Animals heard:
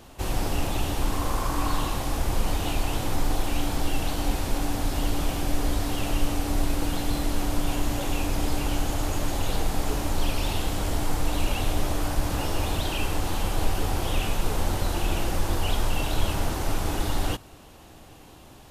Hairy Woodpecker, Red-eyed Vireo